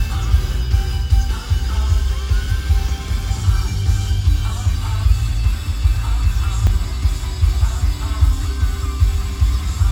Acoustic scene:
car